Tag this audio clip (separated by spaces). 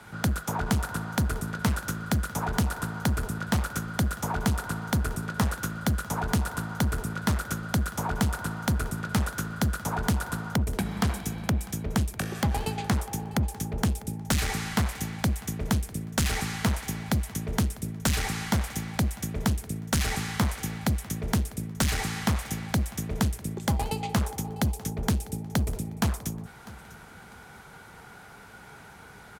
Clap Dance Drum EDM Electro FX HiHat House Loop Minimal Percussion Techno